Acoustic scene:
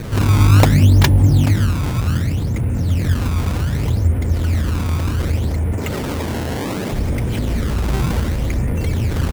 car